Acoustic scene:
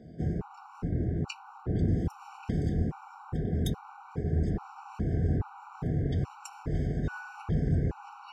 car